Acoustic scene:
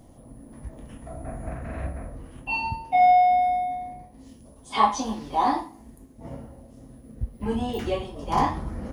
elevator